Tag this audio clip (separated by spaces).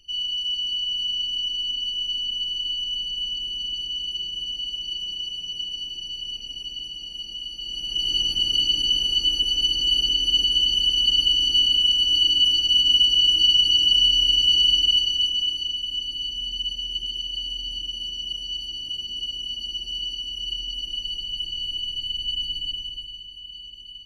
ambient drone multisample overtones pad